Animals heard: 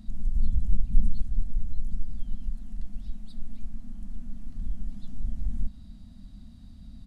Hawaii Amakihi